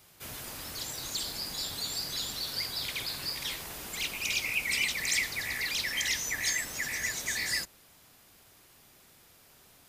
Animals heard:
Brown-crowned Tchagra